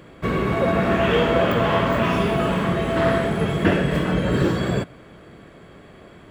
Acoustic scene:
subway station